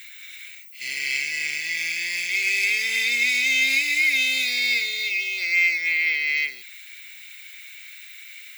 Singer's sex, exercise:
male, scales